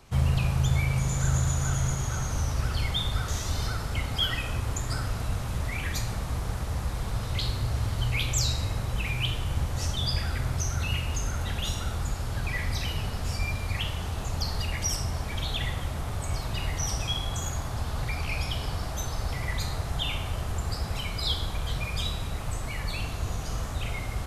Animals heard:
American Crow, Downy Woodpecker, Gray Catbird